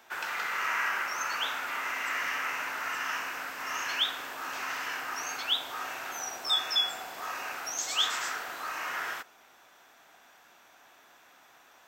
Field recording from a forest area at Røsnæs in Denmark. Recorded February 2008. Forest surrounding, birds and crows singing, a pigeon and a single woodpecker appears, wing flutters. Distant cars, a distant helicopter and general distant rumble.
Recorded with Zoom H2 build in microphones.